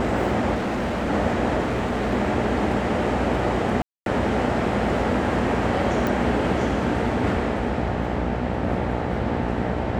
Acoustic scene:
subway station